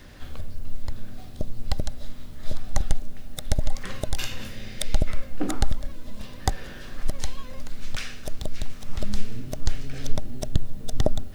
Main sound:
mosquito